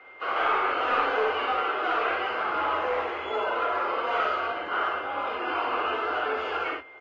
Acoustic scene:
cafe